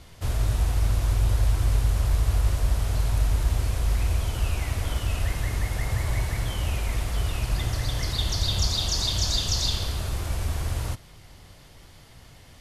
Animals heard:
Northern Cardinal, Ovenbird